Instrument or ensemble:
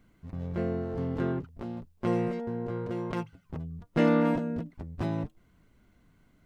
acoustic guitar